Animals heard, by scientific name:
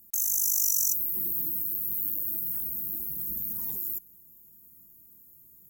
Tettigonia cantans